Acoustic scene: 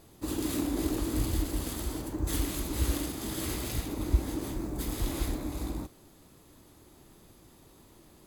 residential area